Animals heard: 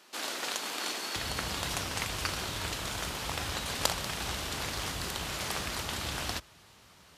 Black-throated Green Warbler